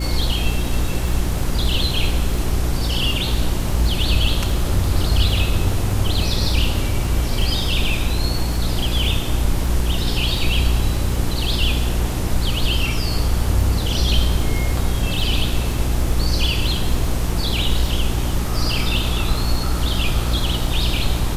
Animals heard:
Eastern Wood pewee, Hermit Thrush, Red-eyed Vireo